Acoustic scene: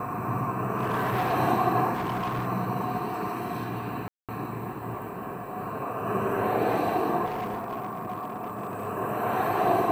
street